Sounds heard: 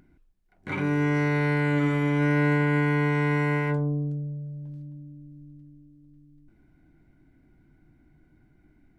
bowed string instrument, musical instrument, music